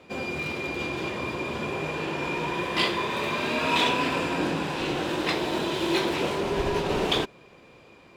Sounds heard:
subway and metro and underground, rail transport, vehicle